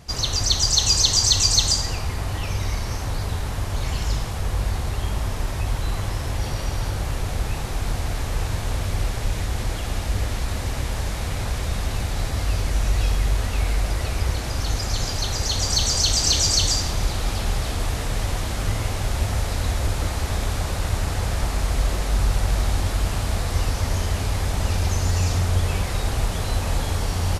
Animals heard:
Chestnut-sided Warbler, Eastern Towhee, Northern Cardinal, Ovenbird, unidentified bird